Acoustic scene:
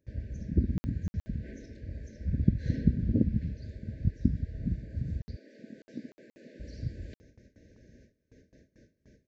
residential area